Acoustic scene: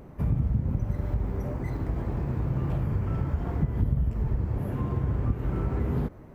street